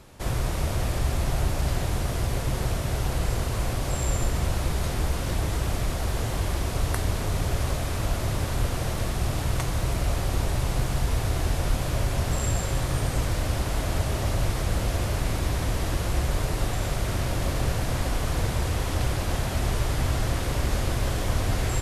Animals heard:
unidentified bird